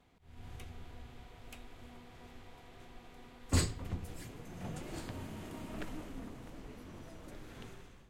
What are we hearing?
INT-oteviranidveri
Noise of trams in the city.